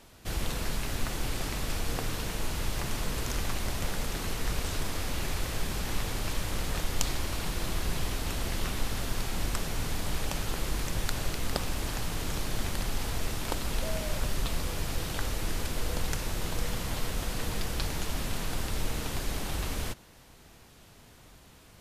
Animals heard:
Mourning Dove